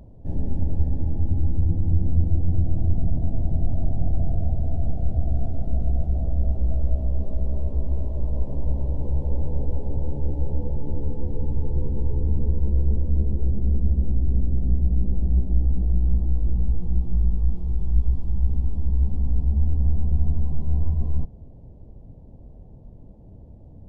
Haunting Ambiance
Another creepy, rumbling, 100% seamless ambient soundtrack, this time with some very spooky phantom-like moaning! The only thing missing is some ghostly rattling chains ;)
Made in Audacity.
ambient, creepy, dark, eerie, fear, haunted, horror, loop, loopable, phantom, rumble, scary, seamless, spooky, suspense, voices